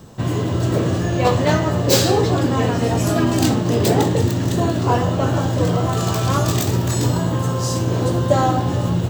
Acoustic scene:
restaurant